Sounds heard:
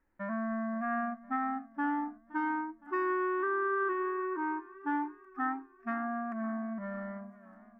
wind instrument and woodwind instrument, musical instrument, music